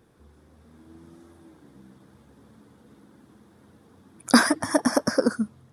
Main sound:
cough